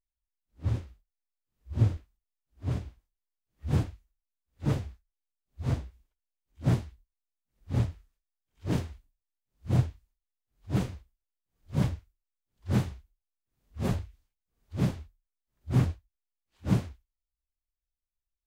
swipes and whooshes boompole low slow and long swings stereo ORTF 8040
This sound effect was recorded with high quality sound equipment and comes from a sound library called Swipes And Whooshes which is pack of 66 high quality audio files with a total length of 35 minutes. In this library you'll find different air cutting sounds recorded with various everyday objects.
tennis, body, racket, swipes, punch, box, attack, fast, whooshes, whoosh, combat, swing, beat, swings, martial-arts, foley, kickbox, whip, battle, swipe, fighting